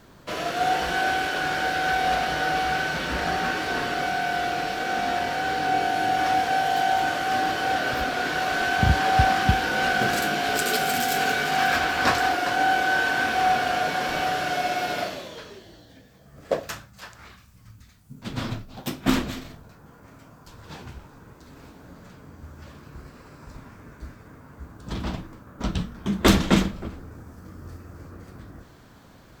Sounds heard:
footsteps, vacuum cleaner, window open close